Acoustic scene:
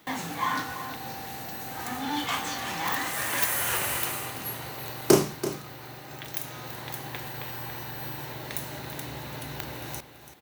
elevator